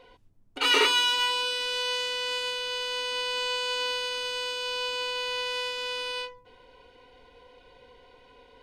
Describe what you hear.
Part of the Good-sounds dataset of monophonic instrumental sounds.
instrument::violin
note::B
octave::4
midi note::59
good-sounds-id::2563
Intentionally played as an example of bad-attack-pressure